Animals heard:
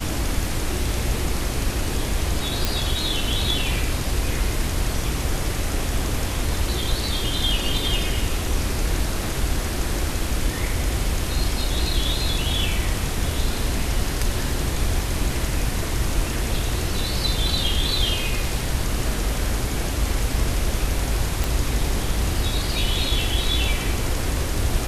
Veery